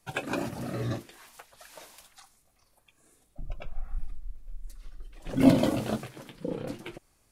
| - Description - |
Group of pigs making noises in their pen, recorded in a rural area.